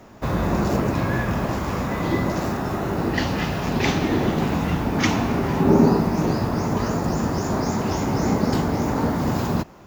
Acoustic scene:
street